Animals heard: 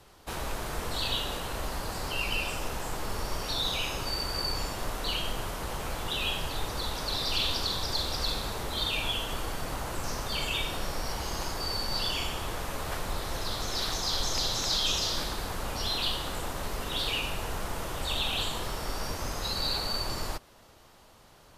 Black-throated Blue Warbler, Black-throated Green Warbler, Ovenbird, Red-eyed Vireo